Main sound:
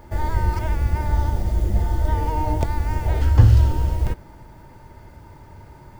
mosquito